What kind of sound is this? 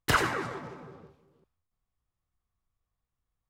enhanced blaster 2
Star wars blaster-type weapon
laser, gun, weapon, blaster, Star-wars